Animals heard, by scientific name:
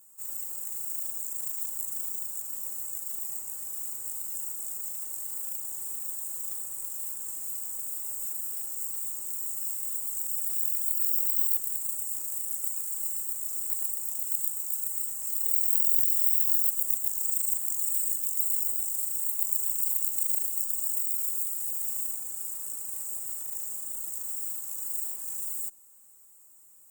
Saga hellenica